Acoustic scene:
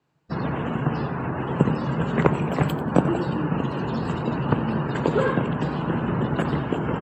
residential area